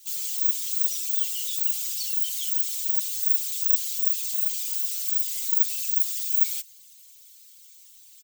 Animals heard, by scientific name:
Platycleis albopunctata